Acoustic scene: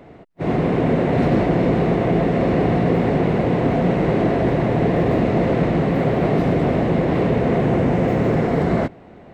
subway